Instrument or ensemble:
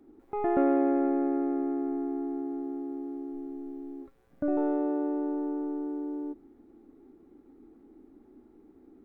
electric guitar